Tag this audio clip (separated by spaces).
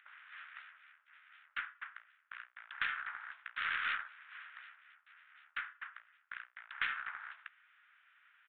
minimal 120bpm experimentl loop drumloop